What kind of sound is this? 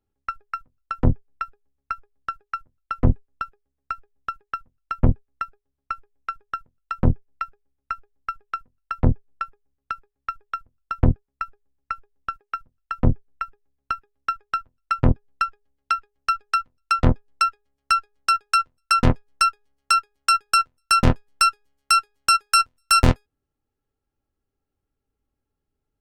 Some recordings using my modular synth (with Mungo W0 in the core)
Mungo, Synth, Analog, Modular, W0